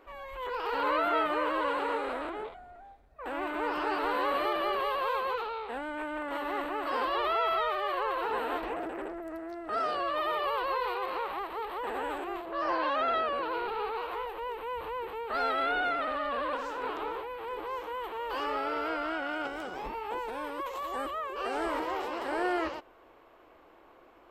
9 little ones
Our neighbors got 9 labrador retrievers yesterday, and this is what they sound like.
I think they sound more like dolphins than dogs..